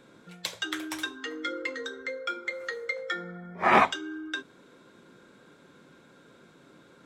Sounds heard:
keyboard typing, phone ringing